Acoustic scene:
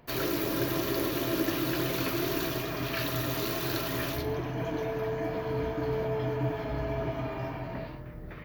restroom